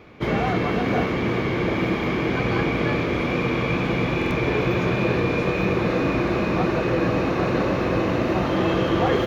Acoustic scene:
subway